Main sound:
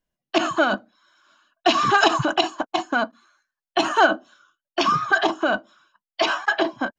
cough